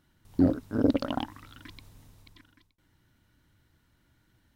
Using an AKG C1000s I recorded my ex's stomach after she'd taken some prescription pills and they'd started making noises in her stomach! Bit weird, but maybe it's just what someone's looking for!